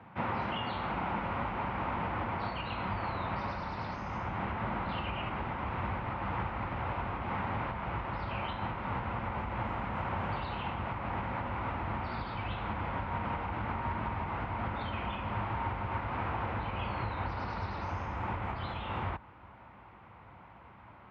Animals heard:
Black-throated Blue Warbler, Blackburnian Warbler, Red-eyed Vireo